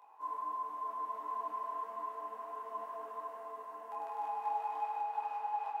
SciFi Ambience 14062016
Created with a Doepfer A-100 modular synthesizer sequenced by a Korg SQ-1 processed by a Zoom Multistomp MS-70CDR guitar multi-fx pedal, using the Particle and HD Reverb.
Audio source is a self-resonating, modulated Doepfer A-108 VCF8.
The reverbs ran in series.
The manual states that the Particle Reverb is based on the LINE6 M9 Particle Verb.
It's always nice to hear what projects you use these sounds for.
Please also check out my pond5 and Unity Asset Store profiles for more: